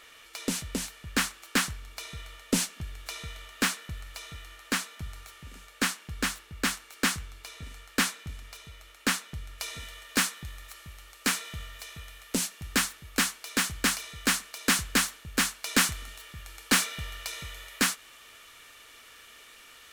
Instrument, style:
drum kit, latin